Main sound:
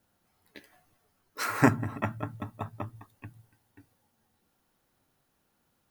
laughter